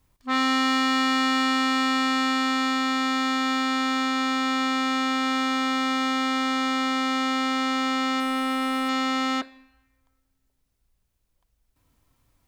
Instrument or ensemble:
accordion